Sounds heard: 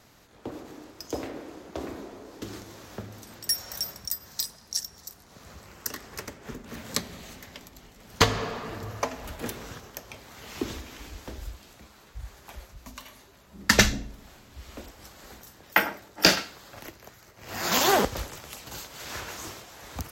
door open close, footsteps, keychain